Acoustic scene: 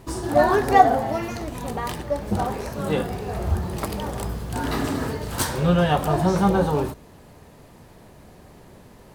restaurant